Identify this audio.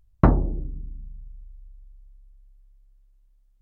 Shaman Hand Frame Drum 08
Shaman Hand Frame Drum
Studio Recording
Rode NT1000
AKG C1000s
Clock Audio C 009E-RF Boundary Microphone
Reaper DAW